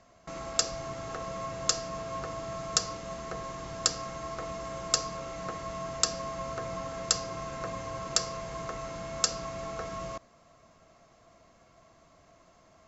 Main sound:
valve